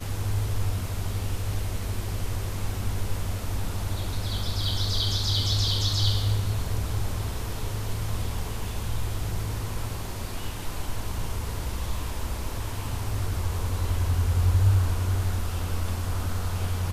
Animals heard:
Ovenbird, Red-eyed Vireo